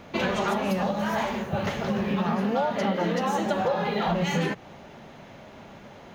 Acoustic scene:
crowded indoor